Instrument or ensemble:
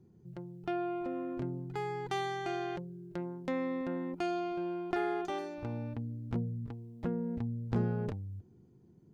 acoustic guitar